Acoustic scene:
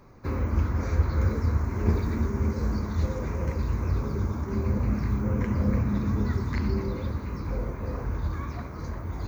park